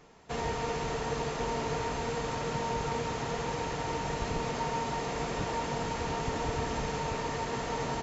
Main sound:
fan